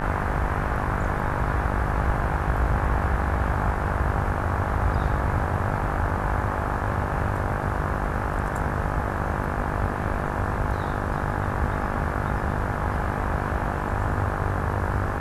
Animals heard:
Northern Flicker